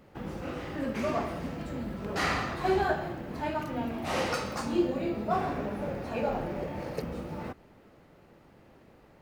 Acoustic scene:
restaurant